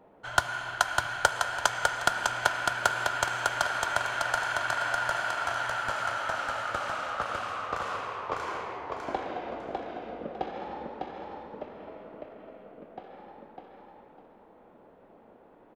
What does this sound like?
Creative Tempo Clock
clock, clockwork, creative, experimental, metronome, tempo, tick, tock